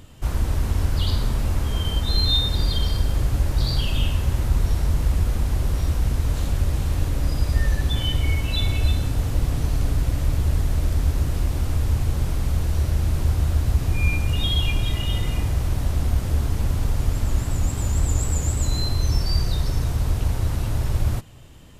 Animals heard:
Black-and-white Warbler, Hermit Thrush, Red-eyed Vireo